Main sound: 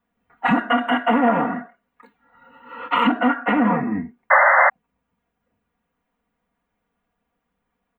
throat clearing